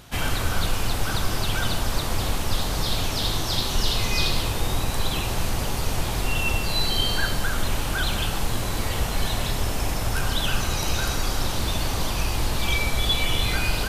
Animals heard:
American Crow, Eastern Wood pewee, Hermit Thrush, Ovenbird, Red-eyed Vireo, Winter Wren